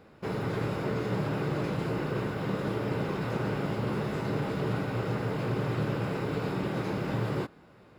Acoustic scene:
elevator